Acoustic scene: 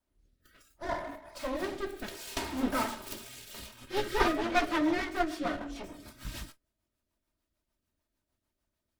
elevator